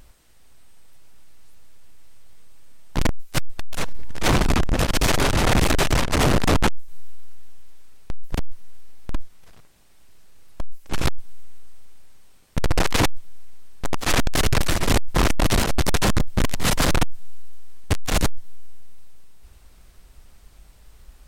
mic distortion
a broken microphone being moved around to make glitch distortion sounds. warning: loud